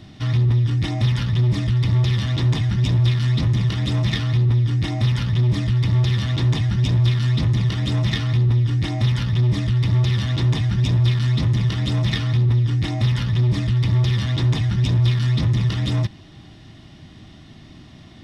congo5guitar
acoustic, Drum, drums, guitar, improvised, loop, percussion